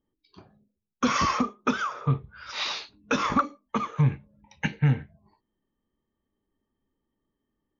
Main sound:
cough